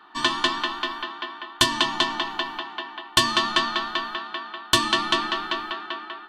the effected sound of tapping the metal bowl of kitchen scales